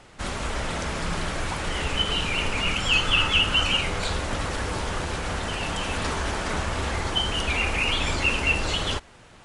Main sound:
rain